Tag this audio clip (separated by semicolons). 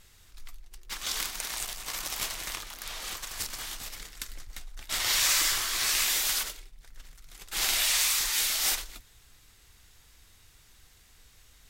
Dry; Flowers; Crunch; Break